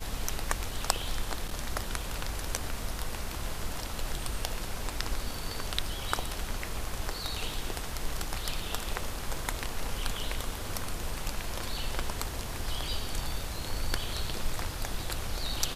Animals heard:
Black-throated Green Warbler, Eastern Wood pewee, Red-eyed Vireo